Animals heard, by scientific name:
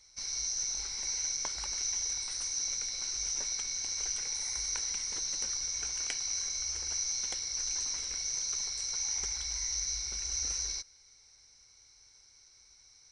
Physalaemus cuvieri